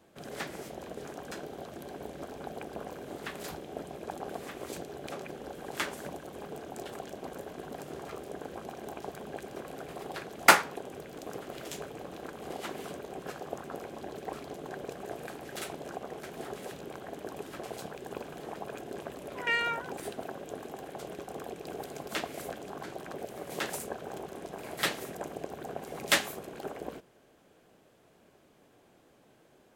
Kitchen Ambiance Sound
Ambiance of boiling water, chopping, washing of cutting board, and meows.